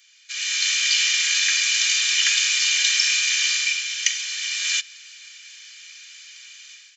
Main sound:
pump